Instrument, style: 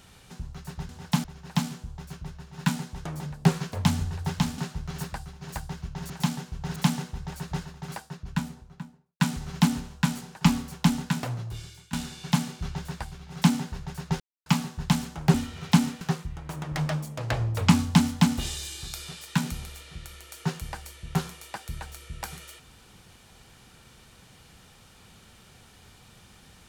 drum kit, latin